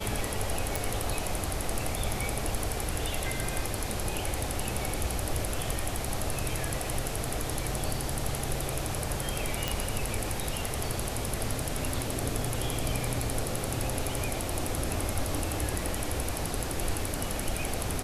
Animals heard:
Wood Thrush